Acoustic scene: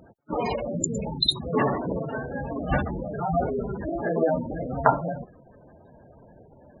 restaurant